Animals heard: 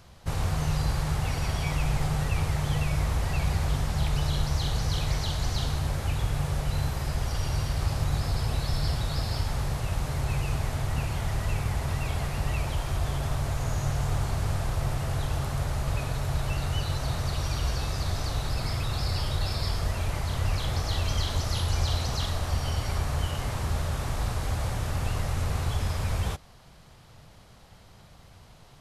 Common Yellowthroat, Eastern Towhee, Northern Cardinal, Ovenbird